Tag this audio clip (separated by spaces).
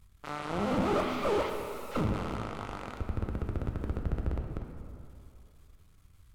noise lofi atari